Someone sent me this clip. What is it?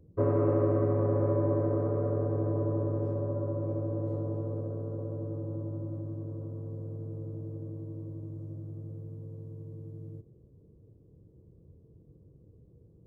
Medium loud reverb 2
A medium-loud gong strike sample with a good bit of reverb
Gong-strike, Reverb